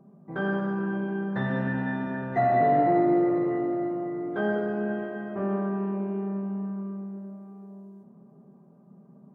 lonely piano3 60bpm
jingle, mood, movie, ambient, cinematic, soundscape, ambience, trailer, chord, interlude, music, loop, film, scary, background, atmosphere, pad, instrumental, dramatic, horror, piano, radio, suspense, dark, drama, instrument, spooky, background-sound